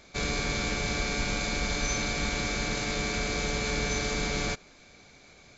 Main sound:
pump